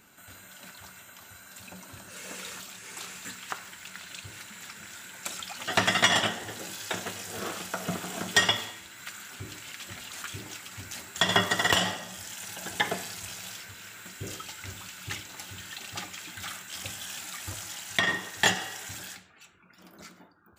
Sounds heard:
cutlery dishes, running water